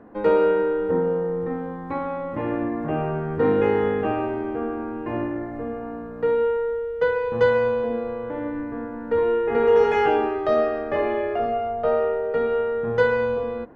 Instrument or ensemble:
solo piano